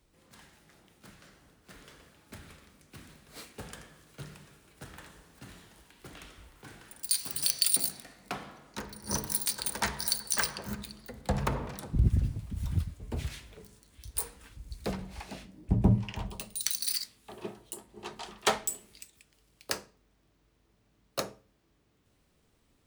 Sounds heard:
door open close, footsteps, keychain, light switch